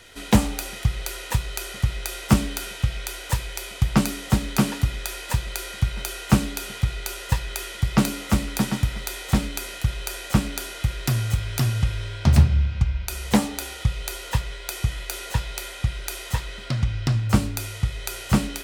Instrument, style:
drum kit, dance